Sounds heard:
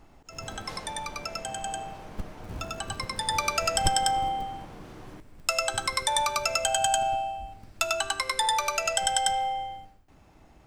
ringtone, telephone, alarm